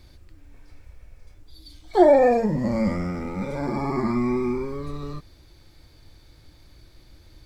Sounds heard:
dog, domestic animals and pets, animal